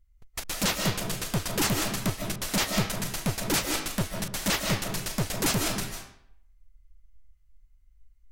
Atari ST Beat 10
Beats recorded from the Atari ST